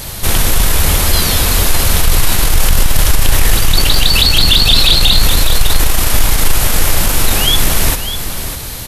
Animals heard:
Hawaii Amakihi, House Finch